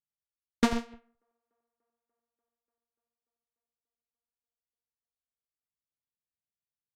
seq-sawbass mfb synth - Velo127 - 058 - a#2
A sawbass sound recorded from the mfb synth. Very useful for stepsequencing but not only. Velocity is 127.